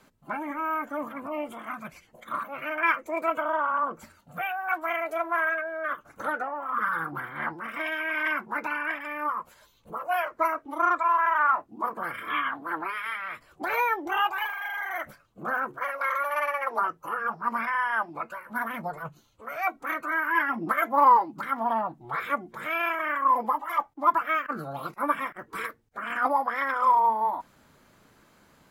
goblin cheer
Onlooking Goblins cheering in a fight. Recorded on Zoom H2, only effect: raised voice by three semi-tones.